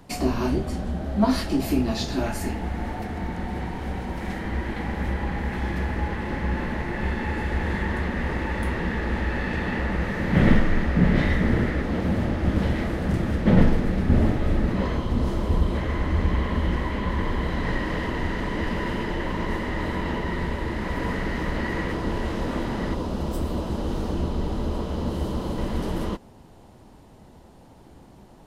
Munich subway train. Recorded with Zoom H1. Unfortunately with some wind noise.